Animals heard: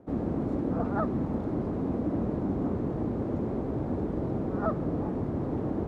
Canada Goose